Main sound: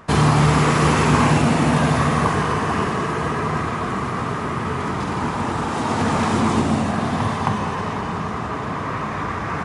beep or bleep